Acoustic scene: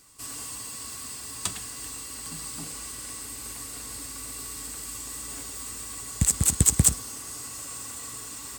kitchen